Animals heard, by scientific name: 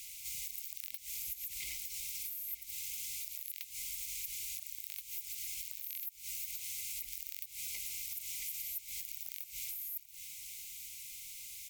Poecilimon gracilis